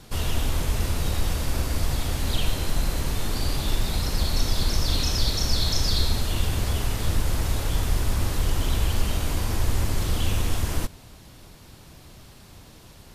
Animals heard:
Eastern Wood pewee, Ovenbird, Red-eyed Vireo